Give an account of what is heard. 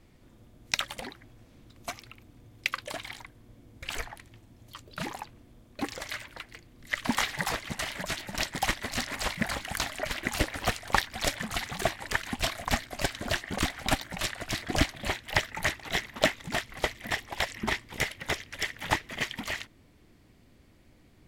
Recording of water movement through a water bottle being held over the recorder and shaken. Recored on Zoom H2.